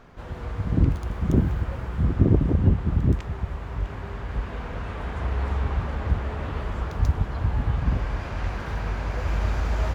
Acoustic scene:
residential area